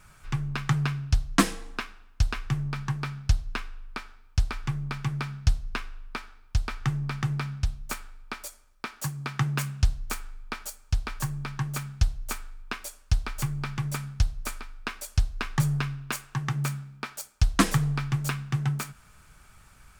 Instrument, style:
drum kit, afrocuban